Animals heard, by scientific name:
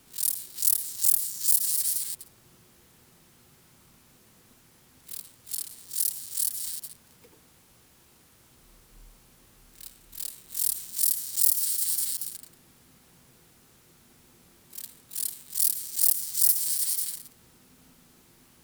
Chorthippus dorsatus